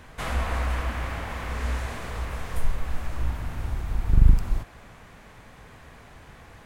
Ext. Night atmosphere rainy street
Night atmosphere recorded from the 2nd floor of my house. Busy street at aprox. 20 meters. There are cabs and busses passing.
Recorded with Zoom H4N & Sennheiser ME66 Long-gun.
ambience, atmosphere, night, rainy